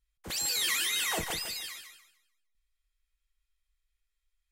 Retro Game Sounds SFX 90
fx, gamesound, pickup, sfx, shoot, sound-design, sounddesign, soundeffect